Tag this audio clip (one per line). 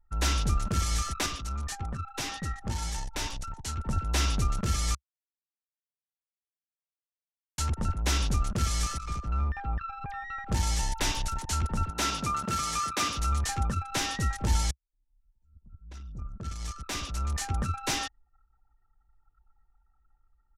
atmosphere
beat
beats
breakbeats
chill
distorsion
dj
downbeat
electro
elektro
fun
glitch
glitchy
gritty
hard
hiphop
jam
loop
minilogue
monotribe
ms20
oizo
phat
producer
programmed
rhytyhm
synth
techno